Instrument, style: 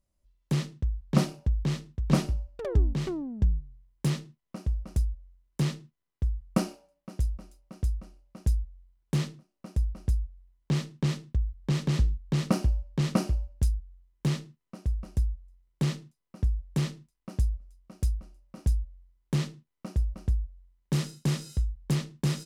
drum kit, hiphop